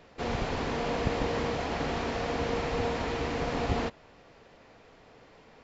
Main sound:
fan